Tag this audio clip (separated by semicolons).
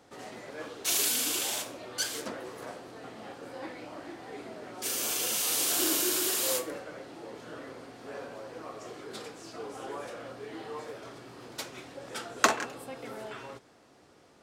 espresso; shop; coffee; barista; cappucino